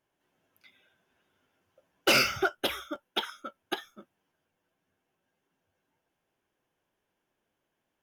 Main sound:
cough